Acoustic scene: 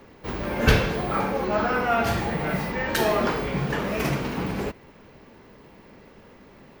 cafe